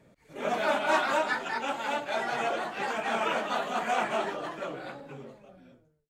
Recorded inside with a group of about 15 people.
adults, audience, chuckle, fun, funny, haha, laugh, laughing, laughter, live, theatre